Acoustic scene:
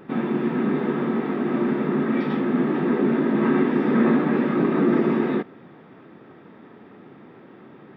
subway